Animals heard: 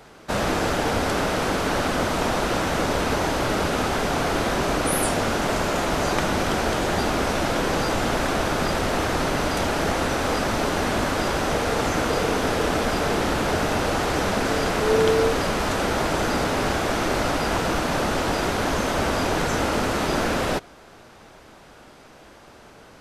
White-eared Ground-Sparrow